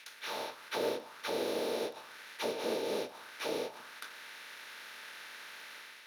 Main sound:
sniff